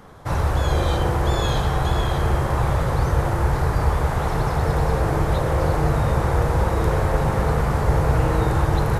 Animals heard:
Blue Jay